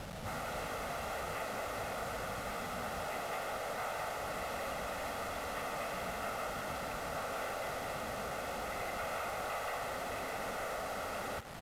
water under Leningradskiy bridge right-side 1
Water steam under Leningradsky bridge on the rigth river-side near bridge substructure.
Recorded 2012-10-13.
Russia, cars, river, rumble, water-stream